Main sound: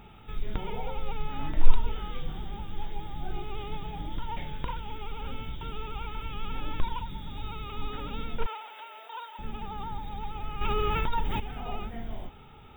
mosquito